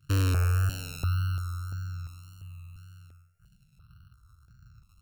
Tom2-Soft3
These are samples I have recorded in my rehearsal room/studio. It's not a fancy studio, but it's something. Each drum is recorded with an SM57 on the top head and an SM58 on the resonant head, which have been mixed together with no phase issues. These samples are unprocessed, except for the kick drum which has had a slight boost in the 80hz region for about +3db to bring out that "in your chest" bass. The samples are originally intended to be used for blending in on recorded drums, hence why there aren't so many variations of the strokes, but I guess you could also use it for pure drum programming if you settle for a not so extremely dynamic and varied drum play/feel. Enjoy these samples, and keep up the good work everyone!
drum, snare, studio, unprocessed, 24, hard, bit, kick, tom, medium, recorded, sample, soft, erkan, instrument, floor, bass, dogantimur